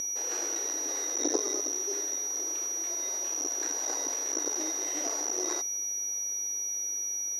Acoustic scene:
subway station